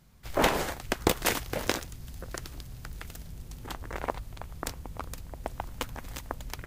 Icy Water - Cracking and Break through
This is a clip of me walking outside on a layer of ice. Underneath is water. When I step it sounds as if the ice will give, towards.
1:10 it makes crack and splash sounds/
1:50 I actually break through the ice and splash into some water.